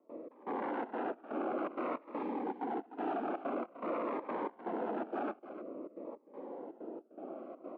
The sound of a subway in movement.
metro, transport, underground, public, subway